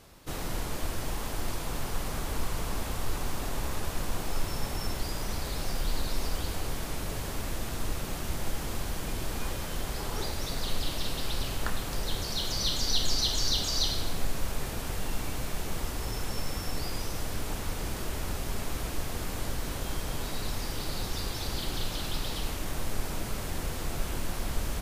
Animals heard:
Black-throated Green Warbler, Common Yellowthroat, Hermit Thrush, Northern Waterthrush, Ovenbird